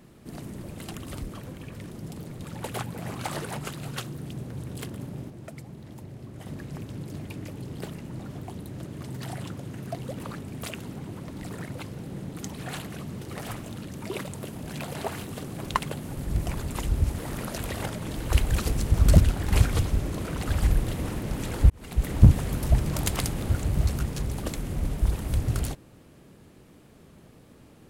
Wind can sometimes play havoc with recording --- BUT, with some luck you can get good wind recordings. Here is a recording of lake waves lapping at the short of a small lake in southern Illinois. This particular day, the winds were blowing steady out of the south at 25 miles an hour, with gusts even higher.
Recording made with my trusted Zoom H4N recorder, using its built-in microphones. Of course a foam wind-screen made this recording listenable. Without the foam wind-screen the recording would simply have been an obnoxious, unintelligable roar!
Also, since the waves were so loud to begin with, I did not have to crank the recording gain real high -- I had the gain only on 65 for this recording.